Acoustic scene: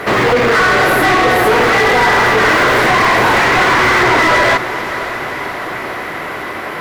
crowded indoor